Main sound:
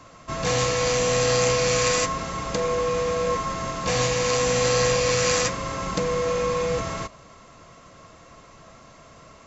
slide rail